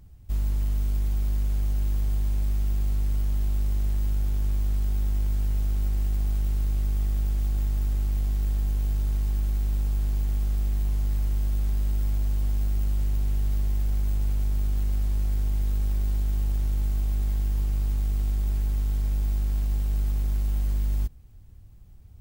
ECU-(A-XX)139
Path, ATV, Mirror, Paradigm, Wideband, Beam, Trajectory, Dual, Jitter, Fraser, Field, UTV, Broadband, Alternative, Wireless, Control, Engine, Calculator, Unit, Battery, Sight, Lens, Horizon, Carb, Trail, Streamer, Rheology, ECU, Channel, Sensor